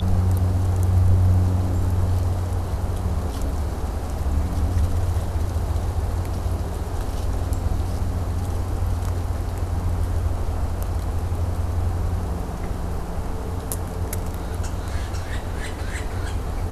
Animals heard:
Yellow-bellied Sapsucker